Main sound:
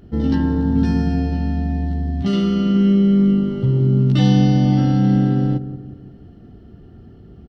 fire